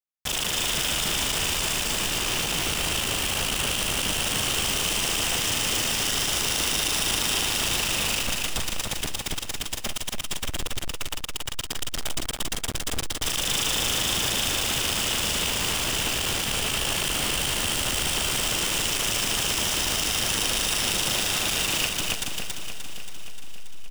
20160720 home.lawn.sprinkler.58
Noise of a home lawn sprinkler, close take. Recorded near Madrigal de la Vera (Cáceres Province, Spain) using Audiotechnica BP4025 > Shure FP24 preamp > Tascam DR-60D MkII recorder.
field-recording, irrigation, lawn, pool, sprinkler, summer, water